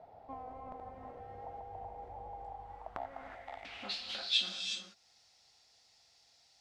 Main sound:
mosquito